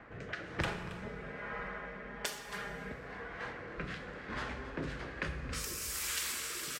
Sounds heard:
door open close, footsteps, light switch, running water